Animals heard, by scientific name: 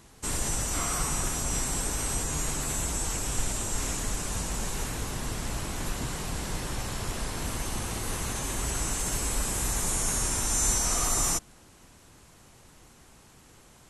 Neotibicen canicularis